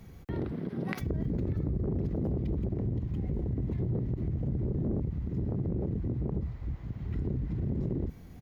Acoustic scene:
residential area